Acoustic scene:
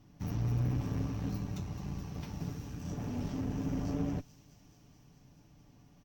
bus